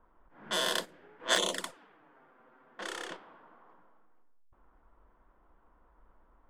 creak window short
The window at my work creaks real bad. Try downpitching this sound a lot, that's more fun. Recorded with Zoom H4n
creak, close, shorter, window